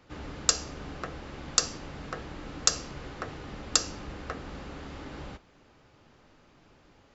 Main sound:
valve